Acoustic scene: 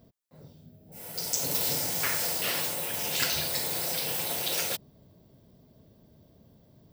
restroom